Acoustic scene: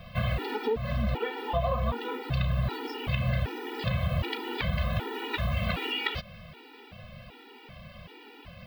residential area